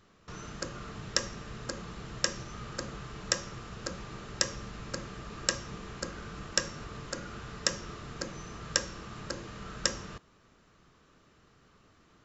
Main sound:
valve